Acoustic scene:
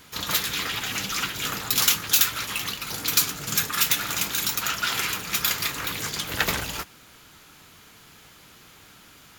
kitchen